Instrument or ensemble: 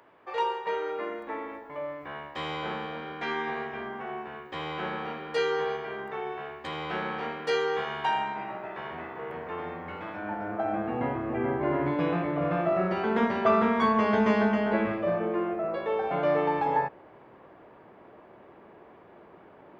solo piano